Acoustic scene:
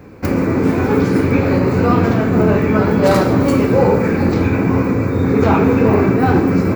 subway station